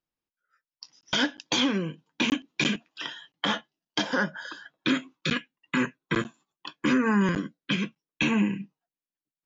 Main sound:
throat clearing